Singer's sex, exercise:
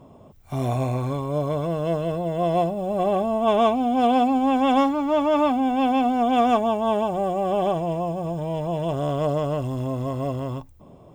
male, scales